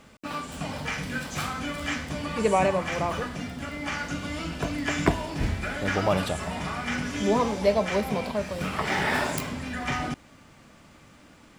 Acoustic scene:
restaurant